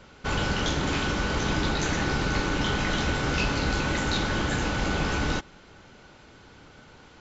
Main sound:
pump